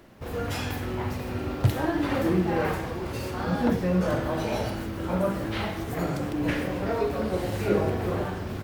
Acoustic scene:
crowded indoor